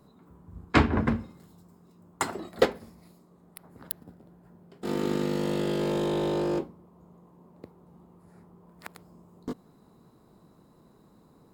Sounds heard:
coffee machine